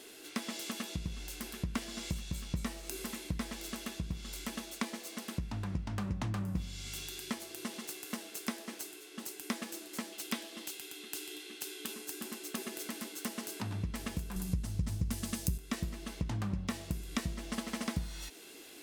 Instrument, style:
drum kit, jazz